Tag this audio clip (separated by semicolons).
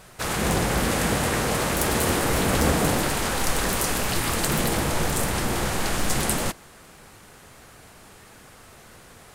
lightning; hail; rain; storm; ice; thunderstorm; thunder